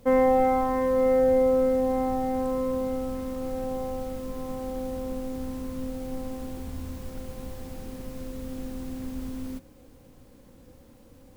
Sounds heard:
piano, keyboard (musical), musical instrument, music